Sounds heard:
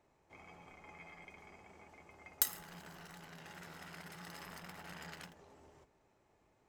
glass